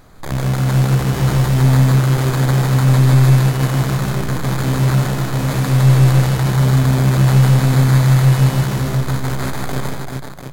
This is just noise with "Bitcrusher" and some EQ on it... Sounds like a pair of broken speakers. Like when there was too much base for the speakers to handle, and this is how they sound afterwards...
automation, command, computer, droid, electrical, interface, robotic